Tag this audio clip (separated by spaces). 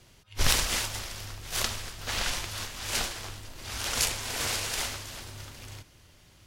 bush bushes noise shrubbery